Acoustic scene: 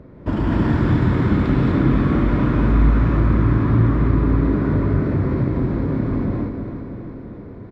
residential area